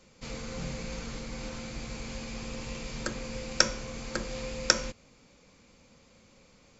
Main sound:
valve